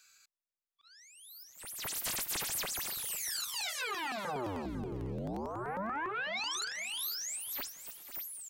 spacey rising pulse
space, synth